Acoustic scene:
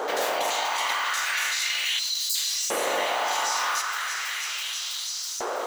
cafe